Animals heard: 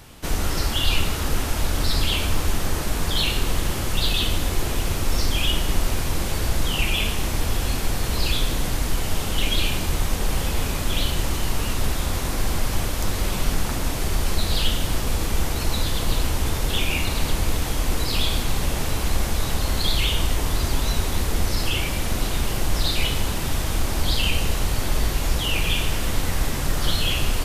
Red-eyed Vireo